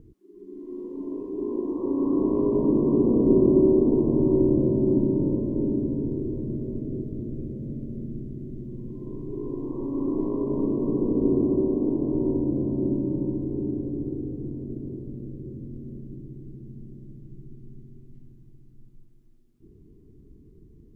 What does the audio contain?
Deep large, smooth and complex one shot movement in an electroacoustic style. Made of edited home recording.